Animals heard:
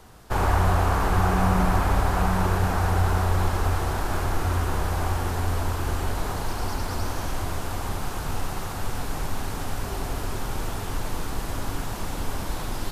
Black-throated Blue Warbler, Ovenbird